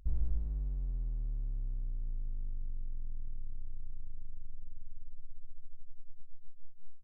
kick drum created by layering kicks and bass sounds, using fruity loops. some filtering and EQ- hard limiting and noise reduction.
drums, bass, drum, kick, layer, layered